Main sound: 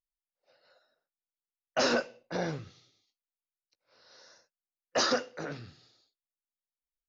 cough